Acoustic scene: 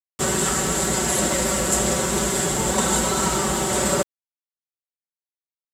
subway station